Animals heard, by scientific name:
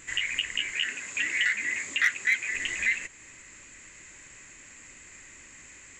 Boana bischoffi, Leptodactylus latrans, Sphaenorhynchus surdus